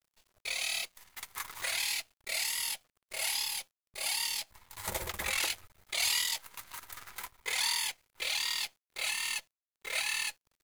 Angry bird screaming
there is a few seconds of a bird screaming
birds, screaming, bird, loud, panska, czech, spsst